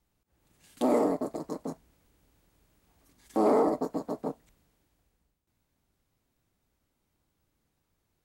Trichosurus vulpecula Grunts
Brushtail possum (Trichosurus vulpecula) warns off another while it is guarding an apple.